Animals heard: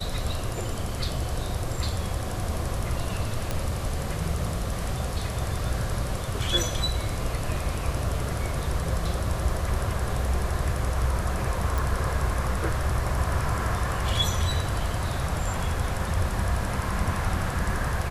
Common Grackle, Red-winged Blackbird